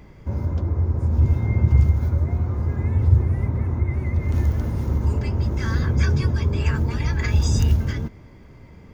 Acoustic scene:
car